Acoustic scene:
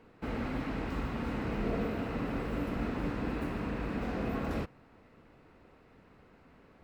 subway station